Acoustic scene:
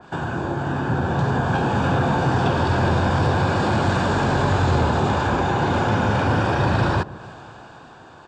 residential area